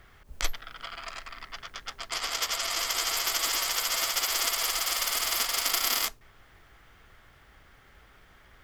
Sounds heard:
coin (dropping), domestic sounds and home sounds